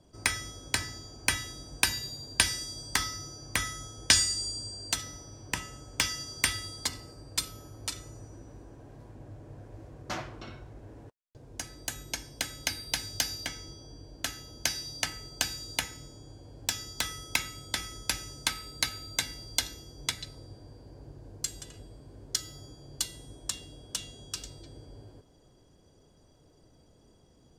Hammering on anvils and metal pieces, some metal pieces were resonating as well. Recorded using the Røde ntg3 mic and onboard mics of the Roland r26 recorder.